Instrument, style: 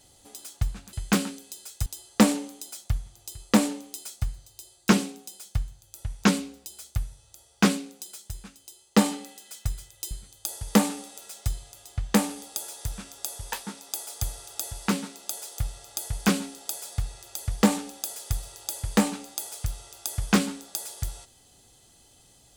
drum kit, rock